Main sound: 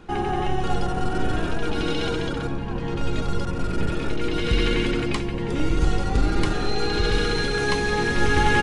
singing